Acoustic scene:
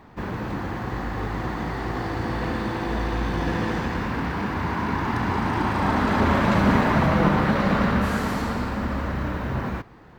residential area